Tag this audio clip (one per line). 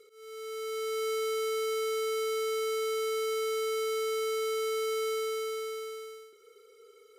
Electronics
Technology